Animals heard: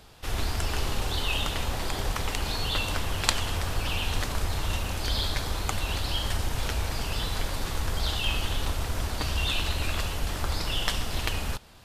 Red-eyed Vireo